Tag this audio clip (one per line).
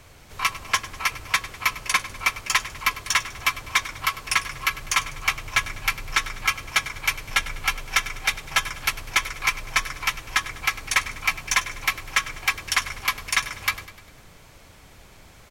clock
tick
ticking